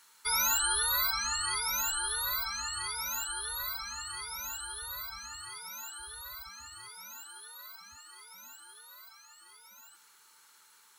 JENSX1000-SYNTHBLEEPS 1
This is from a collection of sounds I made from my 1973 Jen SX 100 monophonic oscillator synthesizer. I have a large collection of samples from this vintage piece of electronic history, and they fall into a variety of categories from 'random bleeps' to full 'pads'. The Jen SX 1000 was the first consumer 'affordable' copy of the minimoog synth with the main difference being that it didn't have a second oscillator to act as an envelope, but with the addition of a 'Zoom rack mount' effects unit, I can achieve many of the 'classic' moog sounds. More to come. If you use this sample, keep me informed as I am fascinated to hear the end result.
acid-rock, analogue, bbc-radiophonics-workshop, electronic, electronics, jen-sx-1000, psychedelic, retro, synth, synthesizer, tim-blake, vintage